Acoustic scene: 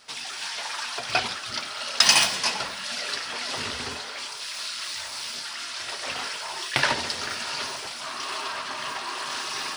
kitchen